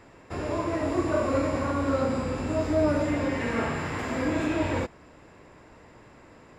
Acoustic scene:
subway station